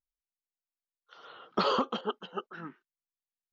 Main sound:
cough